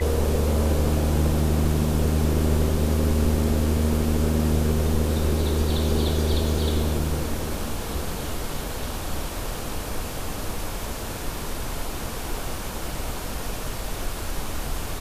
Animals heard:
Ovenbird